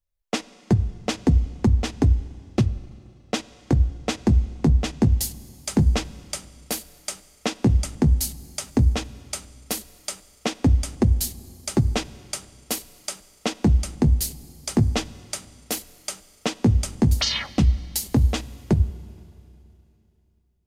Drums track of Somy